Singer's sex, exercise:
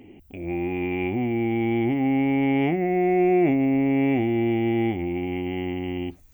male, arpeggios